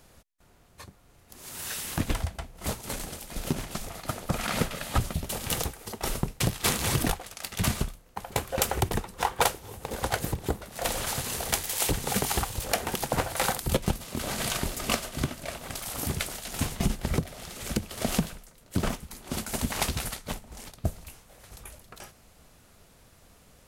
Find something in box
Recording By Zoom H5. MS miking
found something in a paper box